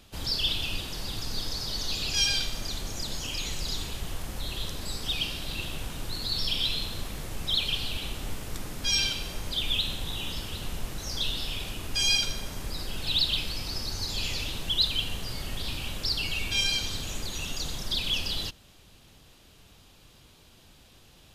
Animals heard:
Black-and-white Warbler, Blue Jay, Chestnut-sided Warbler, Eastern Wood pewee, Ovenbird, Red-eyed Vireo